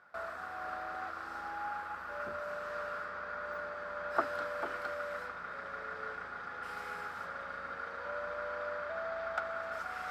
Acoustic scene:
car